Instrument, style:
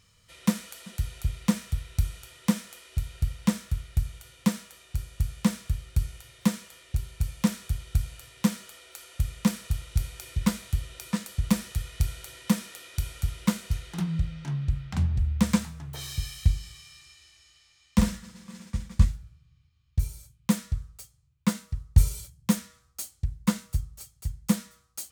drum kit, rock